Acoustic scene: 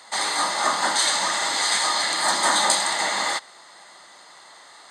subway